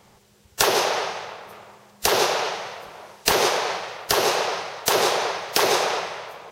kimber 1911 shooting
This is the sound of me shooting a Kimber 1911 .45 pistol